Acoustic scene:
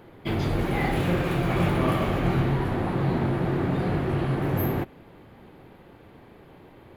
elevator